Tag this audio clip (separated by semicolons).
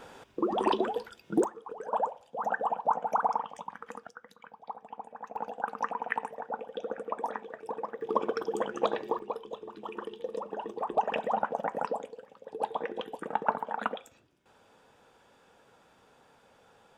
bubble; bubbling; liquid; splashing; straw; water